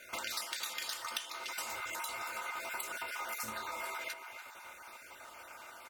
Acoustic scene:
restroom